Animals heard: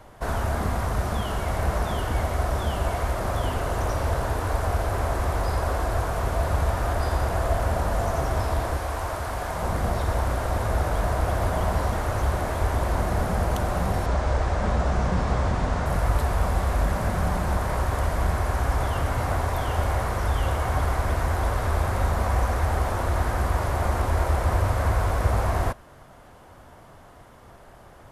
Northern Cardinal